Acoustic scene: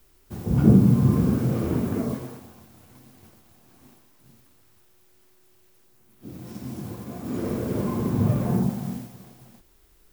elevator